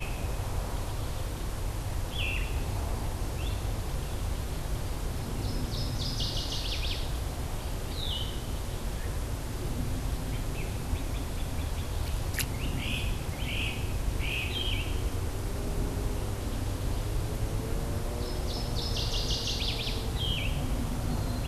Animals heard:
Great Crested Flycatcher, Northern Waterthrush, Yellow-throated Vireo